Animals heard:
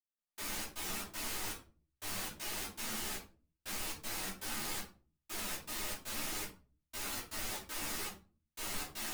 Canada Goose